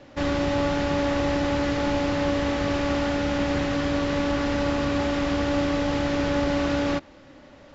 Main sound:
fan